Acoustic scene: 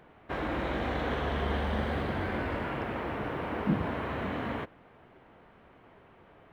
street